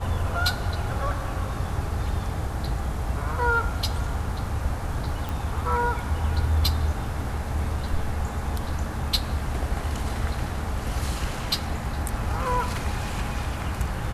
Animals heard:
Canada Goose, Red-winged Blackbird